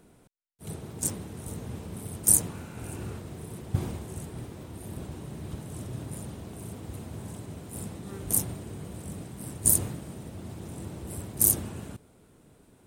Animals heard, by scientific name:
Chorthippus brunneus